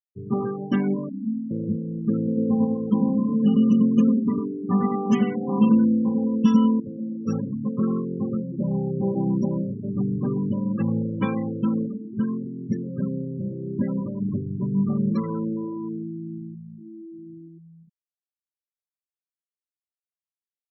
Acoustic Fun
This sound contains 2 chord patterns played on a classical nylon guitar.
clean, open-chords